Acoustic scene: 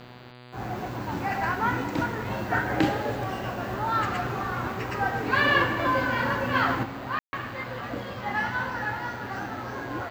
park